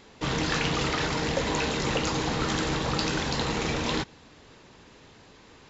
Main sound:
pump